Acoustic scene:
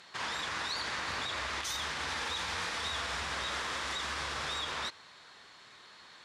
park